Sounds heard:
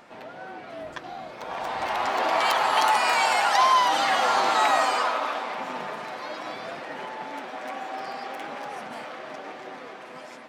crowd, cheering, human group actions